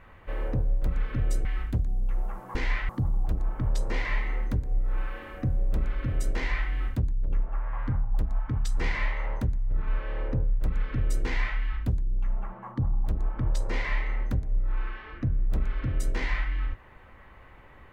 Abstract Glitch Effects 012
Abstract Glitch Effects / Made with Audacity and FL Studio 11
Abstract, Design, Effects, Electric, Glitch, Random, Sci-fi, Sound, Sound-Design, Weird